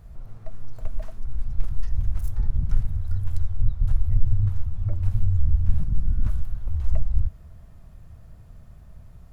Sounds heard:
walk and footsteps